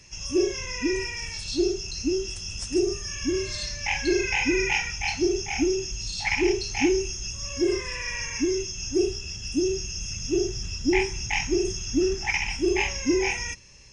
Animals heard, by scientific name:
Boana raniceps, Dendropsophus nanus, Leptodactylus labyrinthicus, Physalaemus albonotatus